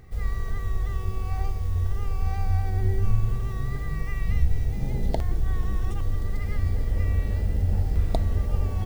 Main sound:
mosquito